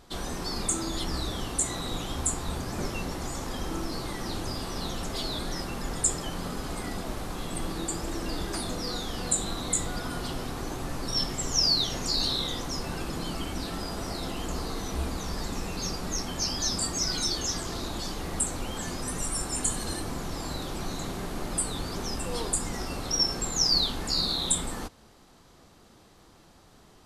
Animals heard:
Rufous-collared Sparrow, Slate-throated Redstart